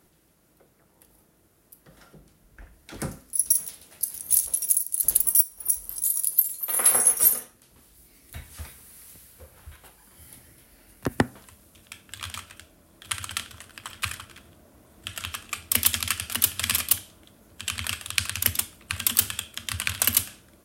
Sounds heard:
door open close, footsteps, keyboard typing, keychain